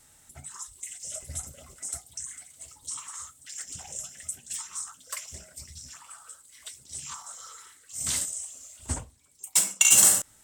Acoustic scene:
restroom